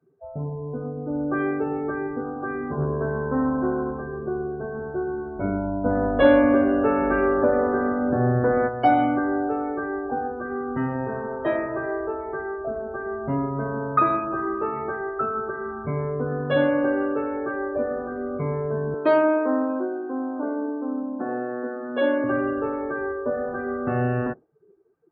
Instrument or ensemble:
solo piano